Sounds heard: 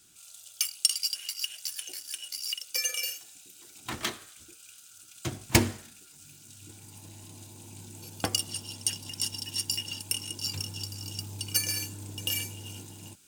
cutlery dishes, microwave, running water